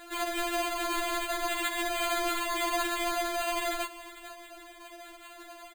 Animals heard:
Blue Jay